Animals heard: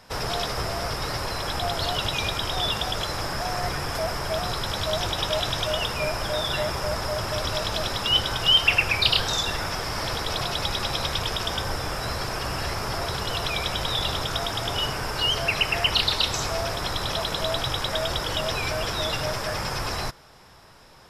Emerald-spotted Wood-Dove